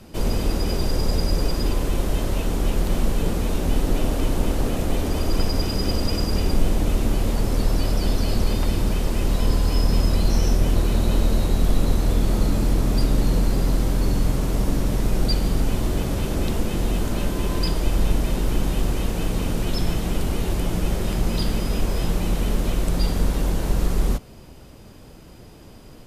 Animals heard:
Black-throated Green Warbler, Dark-eyed Junco, Hairy Woodpecker, Red-breasted Nuthatch, Winter Wren, Yellow-rumped Warbler